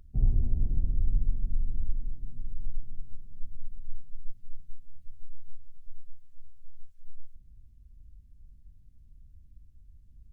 Bigfoot explosion jingle component